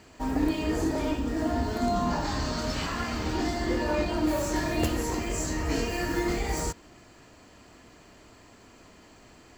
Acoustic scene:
crowded indoor